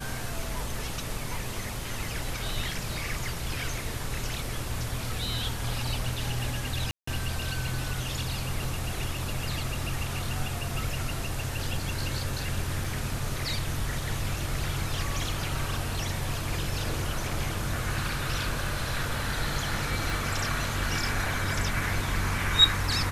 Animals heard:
Brubru